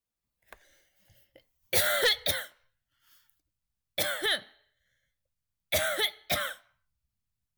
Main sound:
cough